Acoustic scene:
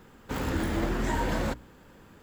street